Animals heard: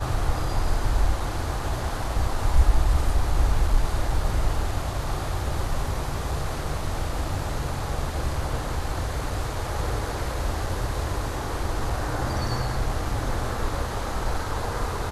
Brown-headed Cowbird, Red-winged Blackbird